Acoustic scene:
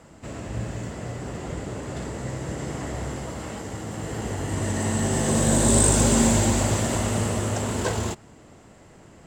street